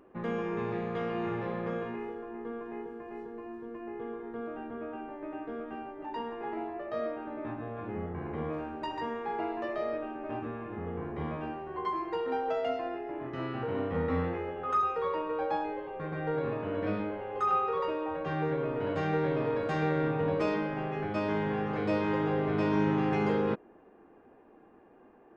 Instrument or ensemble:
solo piano